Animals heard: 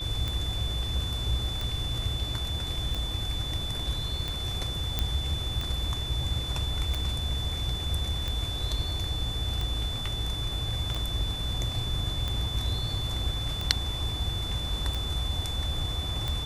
Eastern Wood-Pewee